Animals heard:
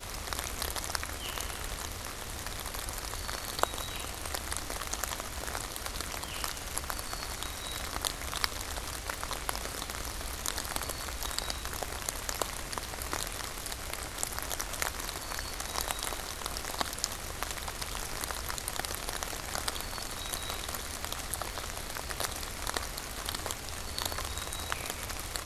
Black-capped Chickadee, Veery